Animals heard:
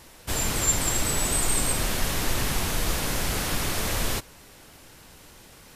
Golden-crowned Kinglet